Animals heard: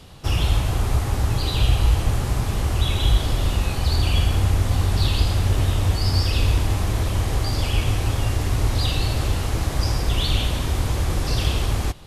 Red-eyed Vireo